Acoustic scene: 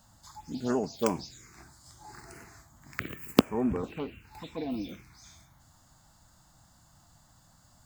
park